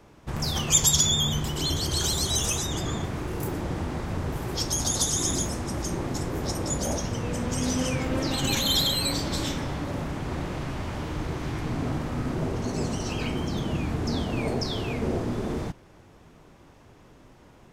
A small group of Black-handed Spider Monkeys calling to each other, with a cardinal and traffic in the background. Recorded with a Zoom H2.
cardinal, field-recording, monkey, primates, spider-monkey, traffic, zoo